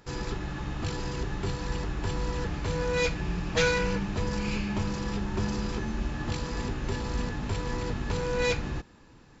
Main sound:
slide rail